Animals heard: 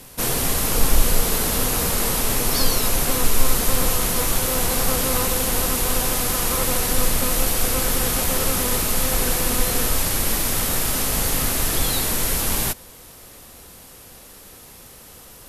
Hawaii Amakihi